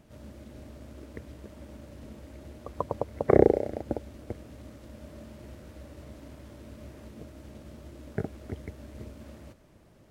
A bubbly gurgle. Writing descriptions for these is hard.
bubble, guts, human, stomach